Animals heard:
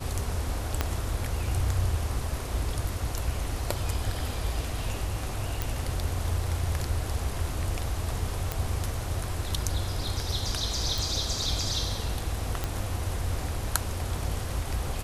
Ovenbird